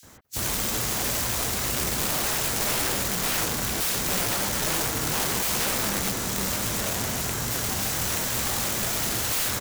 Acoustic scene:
restaurant